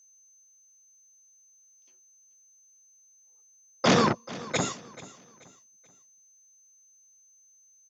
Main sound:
cough